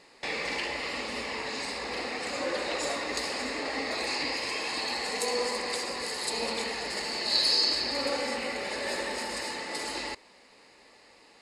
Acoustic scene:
subway station